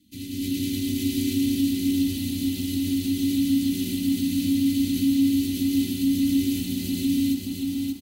broken pc cooler 4x
My broken cooler (not longer in use!)
broken, cooler, damage, pc